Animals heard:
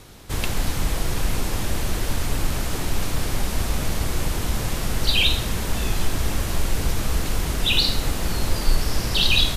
Black-throated Blue Warbler, Blue Jay, Red-eyed Vireo